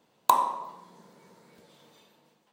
WC impulse 1
convolution, reverb, impulse, ir, toilet, tiled